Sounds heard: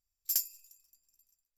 tambourine, percussion, musical instrument, music